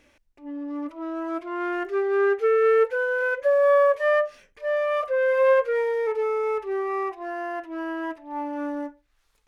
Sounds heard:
wind instrument and woodwind instrument, musical instrument, music